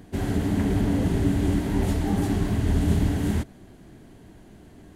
Train Journey RF
just another train journey, recorder edirol r09
ambient, atmophere, field, railway, recording, train